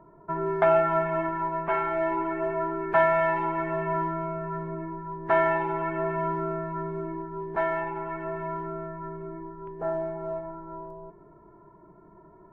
Here is a swinging Flemish bell. This bell can be used to call people to church, or for anything else. Hope you enjoy.
Bells, Carillon, Church